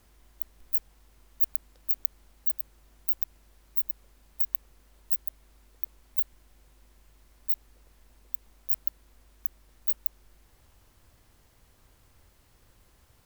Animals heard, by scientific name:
Phaneroptera falcata